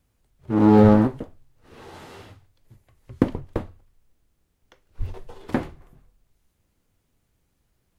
Chair moving
Chair, Creak, moving, Squeeky, Wood